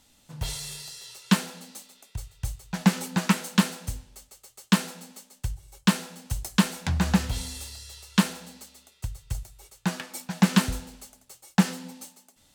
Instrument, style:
drum kit, rock